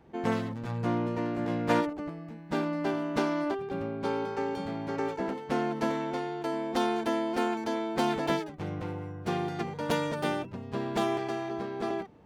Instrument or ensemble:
acoustic guitar